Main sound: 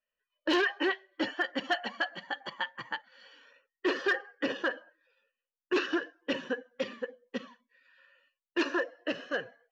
cough